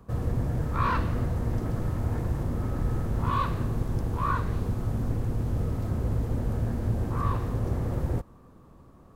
A raven flying by overhead in a forest on Gabriola Island off the coast of BC. Some droney ambiance from steel mill across the water in Nanaimo. As the raven flies overhead, it is remarkable how well the mic picked up the flapping of its wings. Recorded with a Zoom H2.
caw, flyby, wing